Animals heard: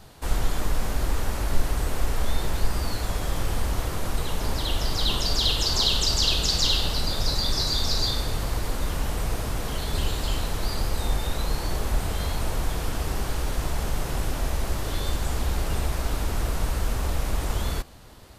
Eastern Wood pewee, Hermit Thrush, Mourning Warbler, Ovenbird